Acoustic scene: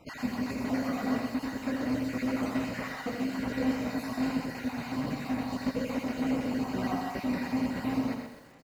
cafe